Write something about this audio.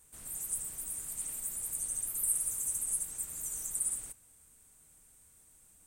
this track has been recorded on top of phnom krom at the souther end of siem reap on the 24th of november 2016 at a quater to four in the afternoon. the recording consists primarily of the sounds emitted by a bat colony inhabiting the masonry of the central prasat of the ancient khmer temple complex built on phnom krom. interestingly, the are masses of dragonflies and butterflies swarming around this exact part of the building as well. furthermore you can heare some birds making themselves known along the way and palm fruit tree leaves fluttering in the wind. enjoy!
the recording equipment for this session consisted of a roland R-05 solid states field recorder plus a roland CS-15S stereo mic.